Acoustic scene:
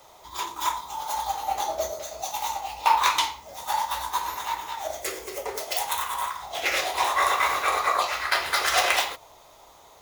restroom